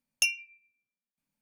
glass cling 04
cling of an empty glass